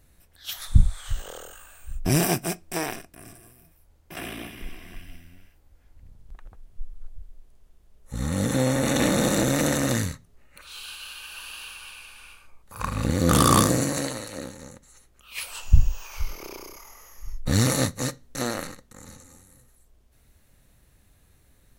Exaggerated snoring sleeping sound. Recorded with H4 on board microphone.
silly, human, voice